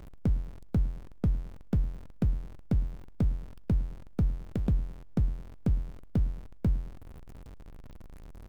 kick jomox
analog kick from a jomox 999